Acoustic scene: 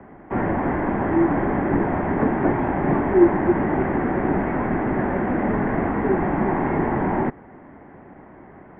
subway